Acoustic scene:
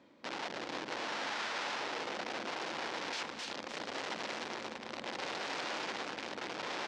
bus